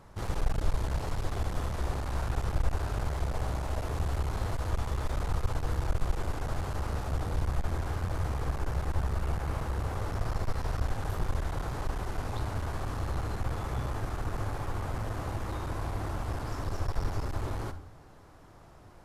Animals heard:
Black-capped Chickadee, Yellow Warbler